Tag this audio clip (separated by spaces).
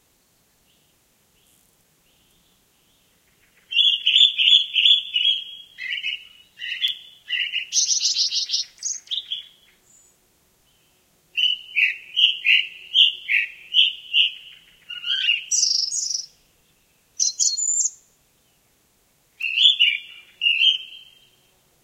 bird birds field-recording singing song song-thrush turdus-philomelos